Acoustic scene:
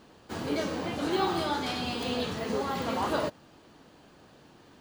crowded indoor